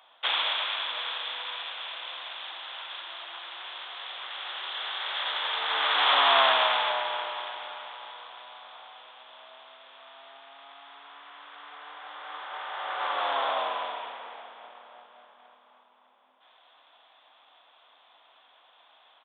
Car rounding short circuit
Three examples of what sounds kind of like a rally car passing from right to left; the 'road' appears to get drier with each pass. Small turning circle, which is centred approximately twenty metres directly out in front. This sound was generated by heavily processing various Pandora PX-5 effects when played through an Epiphone Les Paul Custom and recorded directly into an Audigy 2ZS.
circling-car, passing